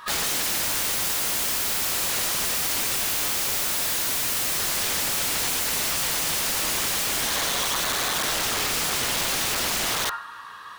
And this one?
Ooh Fantasy deep Vocal Fantasy Ambient SFX 20200929
Ooh Fantasy deep Vocal Fantasy Ambient SFX
SFX conversion Edited: Adobe + FXs + Mastered
psychedelic, design, Ooh, vibrating, soundscapes, dreamlike, reverb, deep, Ambience, Vocal, SFX, dream, Ambient, preamp, Strange, unearthly, Fantasy, bizarre, cool, enormous, Horror